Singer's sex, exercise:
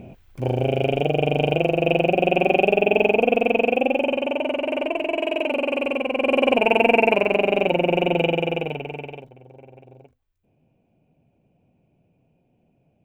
male, scales